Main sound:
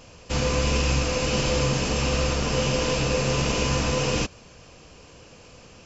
fan